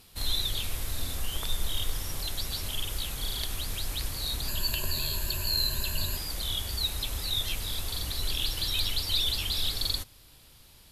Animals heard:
Eurasian Skylark, Hawaii Amakihi